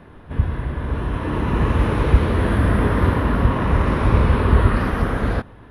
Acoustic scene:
street